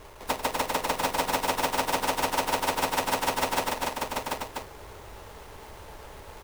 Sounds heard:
domestic sounds and home sounds